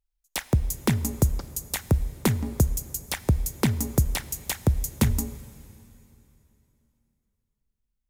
Wheaky 2 - 87BPM
A wheaky drum loop perfect for modern zouk music. Made with FL Studio (87 BPM).
beat, drum, loop, zouk